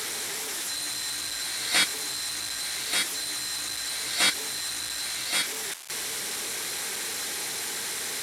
machine-short-01
A synthesized, digital oneshot - whirring into a hit. Looped and overlapping.
additive, machine, mechanics, robot, synth